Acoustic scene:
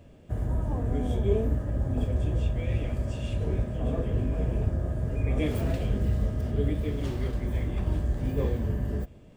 crowded indoor